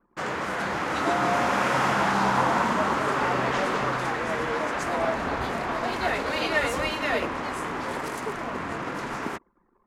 The entrance / smoking area of a British nightclub midway through the night on a quiet Friday. The club overlooks a main road.